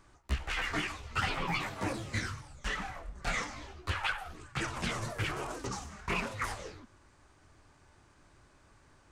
lazer gun battle
this gun battle will be GREAT for those fights that need that STRWRS touch. Made using fl studio plugins so load up and Keep Your Head Down
lazers, weapons